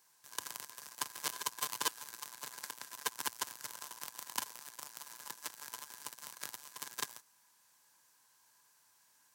KB Broken Record Crisp
Ears may hurt a bit
All kind of sounds.
record, digital, stereo, fx, crisp, crack, noise, sound-design, experimental, sfx, glitch, broken